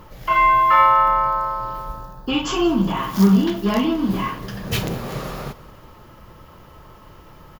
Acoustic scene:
elevator